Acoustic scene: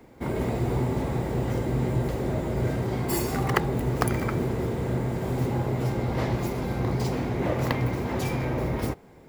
crowded indoor